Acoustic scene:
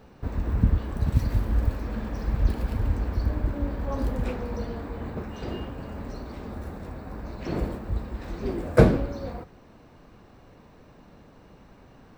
residential area